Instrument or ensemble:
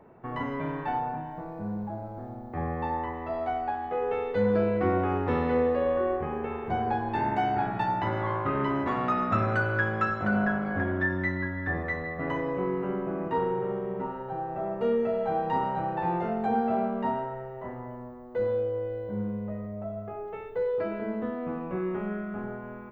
solo piano